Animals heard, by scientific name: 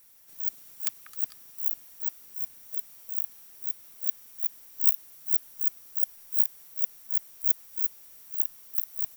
Metrioptera saussuriana